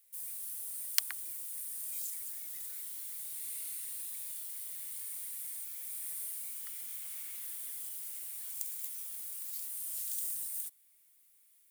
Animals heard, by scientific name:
Rhacocleis germanica